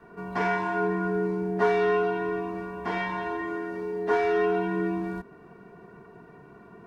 Bled Mad Church Bells
h1 zoom. Bells just keeping ringing for many minutes.Starts win one ring and then another one. Stopped recording after a few minutes.